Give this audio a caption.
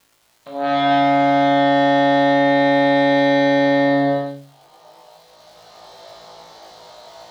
Sax Alto - C#3
Part of the Good-sounds dataset of monophonic instrumental sounds.
instrument::sax_alto
note::C#
octave::3
midi note::37
good-sounds-id::4641